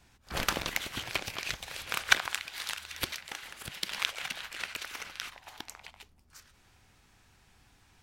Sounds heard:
crumpling and crinkling